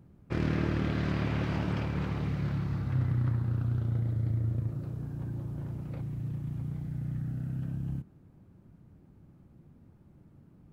truck pickup idle smoky and drive off far, then pull up long and stop on gravel and atv pass
drive, far, gravel, idle, off, pickup, pull, stop, truck, up